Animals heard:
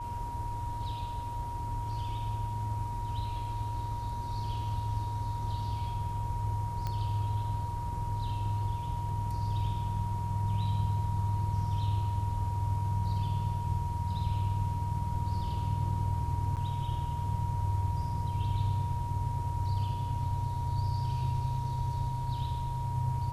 Red-eyed Vireo